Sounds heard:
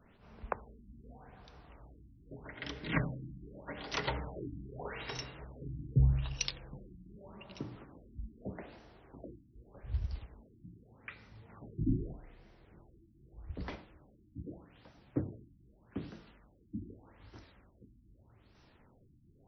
door open close, footsteps, keychain